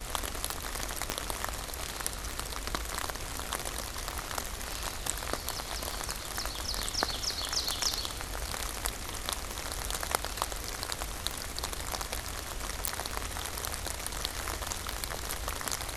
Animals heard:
Ovenbird